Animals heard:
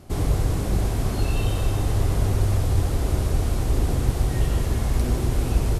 Wood Thrush